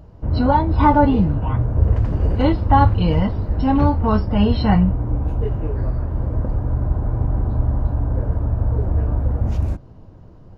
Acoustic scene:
bus